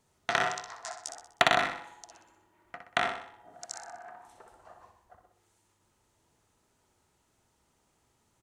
essen mysounds mirfat
Essen, germany, mysound, object